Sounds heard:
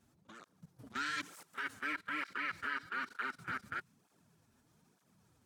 bird, wild animals, animal